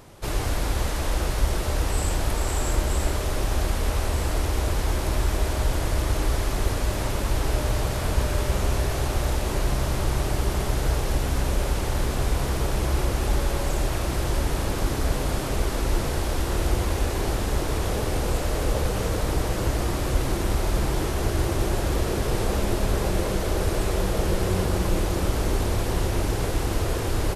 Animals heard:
unidentified bird